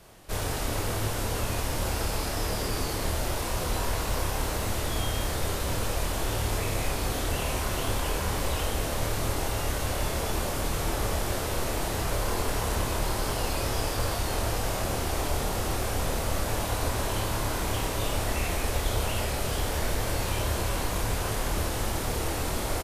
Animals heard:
Black-headed Grosbeak, Orange-crowned Warbler